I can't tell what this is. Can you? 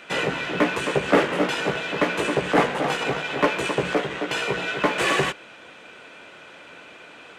Delayed train-like lo-fi chemical drum loop